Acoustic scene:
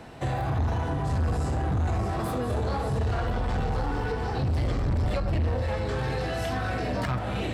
cafe